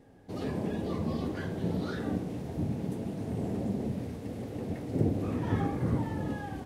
Storm Rain from Porch perspective
Storm Rain from Porch
recorded on a Sony PCM D50
xy pattern
from, Porch, Rain, Storm